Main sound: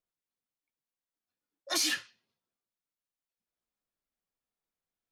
sneeze